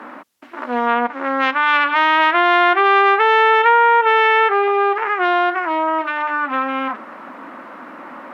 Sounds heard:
trumpet, brass instrument, musical instrument, music